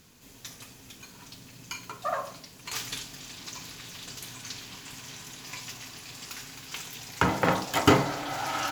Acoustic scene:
kitchen